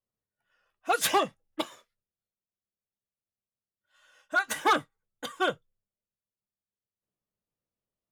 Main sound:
sneeze